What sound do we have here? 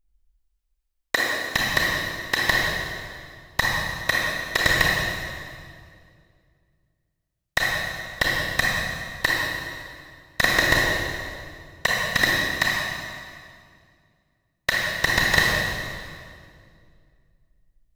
This is an edit of a recording of a real Geiger-Müller-counter, detecting normal background radiation. The reading of the Geiger-Müller-Counter was averaging at around 0,13 µS/hour (read: "micro-sieverts per hour"). The recording was then cut into four equal-length parts and overlayed with itself, to create the sound the Geiger-Müller-counter would produce when reading 0,5 µS/h. This reading still would not be dangerous.
The recording was taken with two small-diaphragm condenser microphones in XY-configuration. The recorded signal was processed with a noise gate, to eliminate background hiss. No further processing was applied.